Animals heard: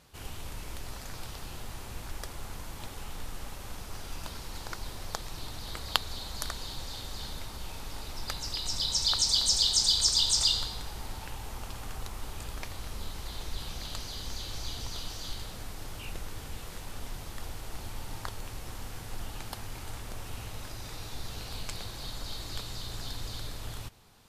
Ovenbird